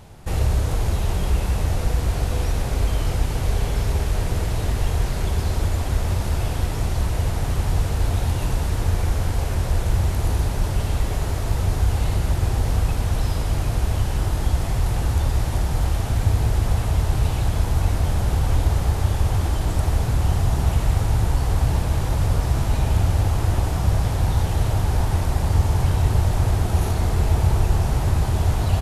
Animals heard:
Red-eyed Vireo